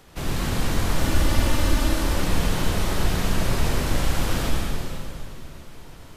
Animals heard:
Scarlet Tanager